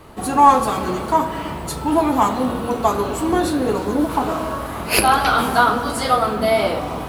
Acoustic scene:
cafe